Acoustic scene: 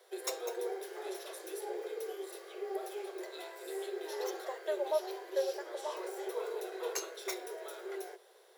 restaurant